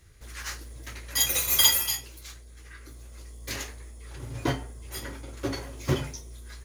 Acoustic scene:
kitchen